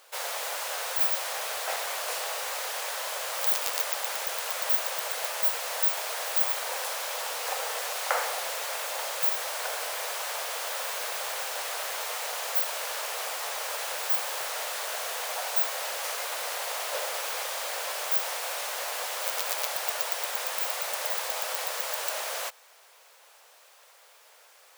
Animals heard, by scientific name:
Ancistrura nigrovittata